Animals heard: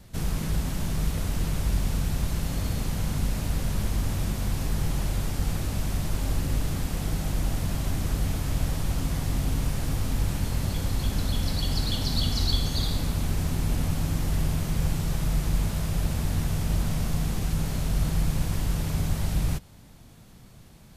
Black-throated Green Warbler, Ovenbird